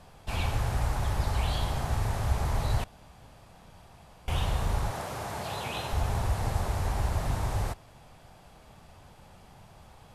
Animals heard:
Red-eyed Vireo